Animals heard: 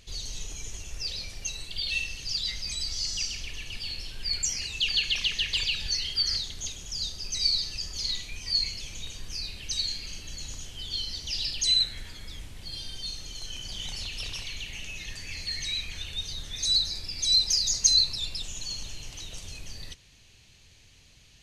Apapane, Chinese Hwamei, Hawaii Amakihi, Iiwi, Omao, Red-billed Leiothrix, Warbling White-eye